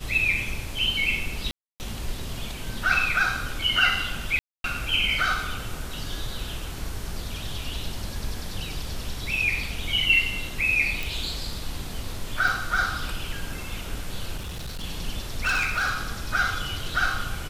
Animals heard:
American Crow, American Robin, Chipping Sparrow, Red-eyed Vireo, Wood Thrush